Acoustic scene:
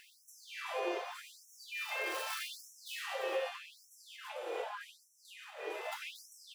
cafe